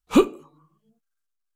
VOC Male Jump 02
A male voice (me) grunting while executing a jump. Recorded during a game jam.
breath, grunt, male, vocal, voice